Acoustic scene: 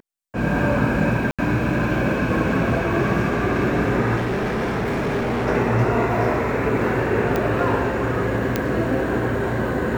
subway station